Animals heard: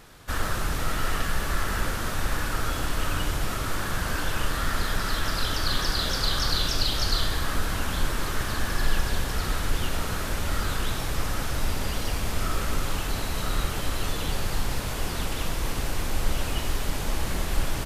American Crow, Ovenbird, Red-eyed Vireo, Winter Wren